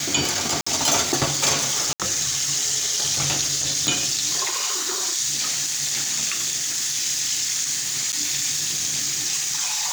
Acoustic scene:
kitchen